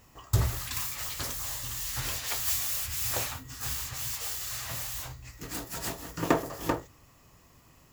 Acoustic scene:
kitchen